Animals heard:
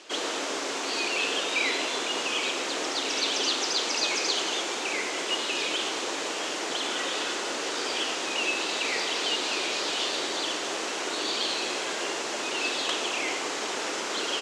American Robin, Eastern Wood pewee, Ovenbird, Red-eyed Vireo